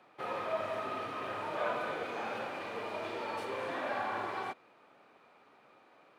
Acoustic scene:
subway station